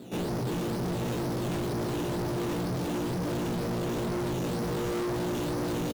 Lentokone, suihkukone, lentoa / Jet aircraft, aeroplane, flight in the cabin, hum of air conditioning and motors, from 3'34" on faint announcements (male, English), interior
Lento, lentoa matkustamossa, ilmastoinnin ja koneen huminaa, 3'34" alkaen vaimeita kuulutuksia (mies, englanti). Sisä.
Paikka/Place: Filippiinit - Hongkong / Philippines - Hong-Kong
Aika/Date: 1985